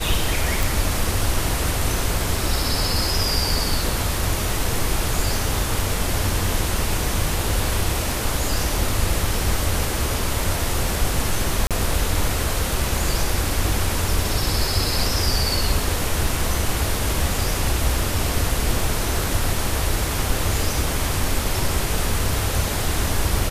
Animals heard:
Black-headed Grosbeak, Orange-crowned Warbler, Pacific-slope Flycatcher